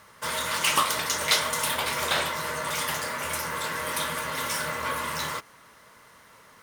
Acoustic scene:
restroom